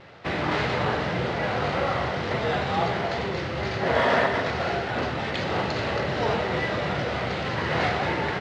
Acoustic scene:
crowded indoor